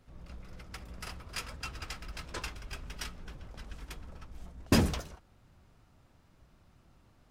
Rolling Hospital Bed
Rolling a hospital bed on an empty wing of Mount Sinai Beth Israel Hospital
bed, electronic, hallway, Hospital, rolling